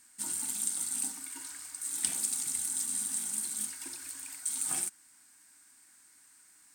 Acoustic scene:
restroom